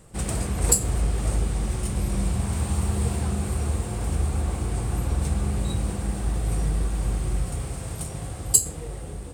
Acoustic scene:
bus